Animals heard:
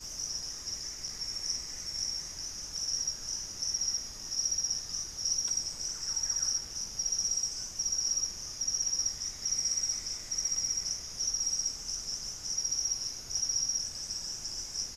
Black-faced Antthrush, Great Antshrike, Plumbeous Antbird, Thrush-like Wren, unidentified bird